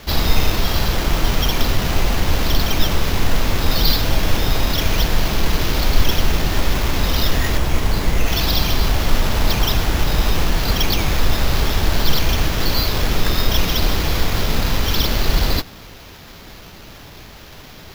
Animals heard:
Black-throated Blue Warbler, Brown Creeper, Eastern Wood pewee, Hermit Thrush, Pine Warbler, Red-eyed Vireo